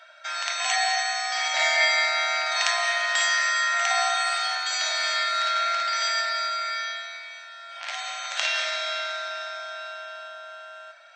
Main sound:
bell